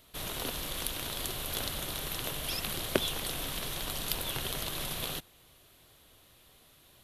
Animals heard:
Hawaii Amakihi